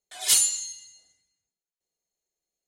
Draw sword#1
Big knife and sharpening steel. Manipulated and pitch to sound like a drawn sword.
Zoom H1.
Swords, Sword, Battle, Draw, Medieval